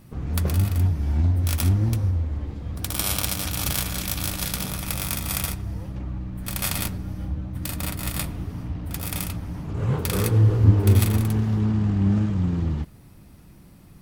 Raceway Welding - Engines, Spot Welding
Someone welding part of a car.
buzz, car, weld, spot, tools, mechanics, tool, buzzing, electric, welding